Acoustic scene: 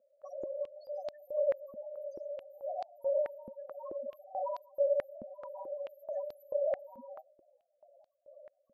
restroom